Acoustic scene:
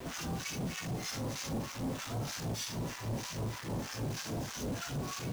crowded indoor